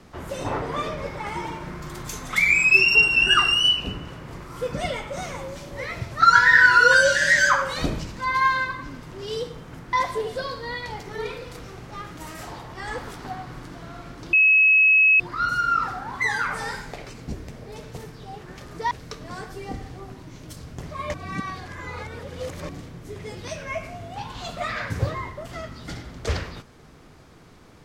kids quebecois playing shouting backyard alley from balcony1 Verdun, Montreal, Canada
alley, backyard, balcony, Canada, from, kids, Montreal, playing, quebecois, shouting, Verdun